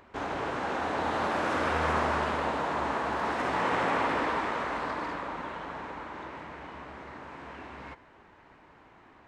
ambience Vienna street Handelskai cars pass by people walk birds
Ambience recording on the street "Handelskai" in Vienna, Austria.
Recorded with the Fostex FR2-LE and the Rode NT-4.
ambience, ambient, atmo, atmosphere, austria, birds, cars, city, field-recording, handelskai, pass-by, people, sterreich, street, traffic, vienna, walk, wien